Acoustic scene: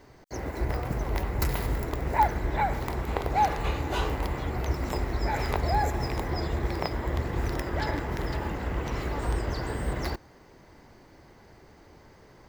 park